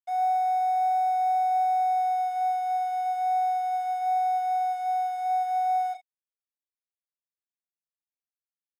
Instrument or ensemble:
ocarina